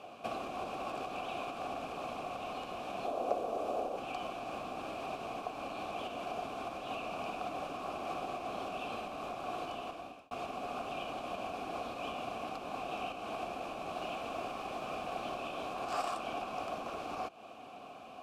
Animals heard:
Red-eyed Vireo